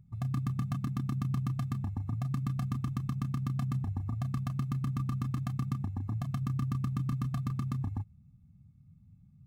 Muster Loop 3
120bpm. Created with Reason 7